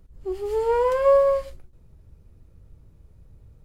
Sound of one siren, only once
alarm, siren, alert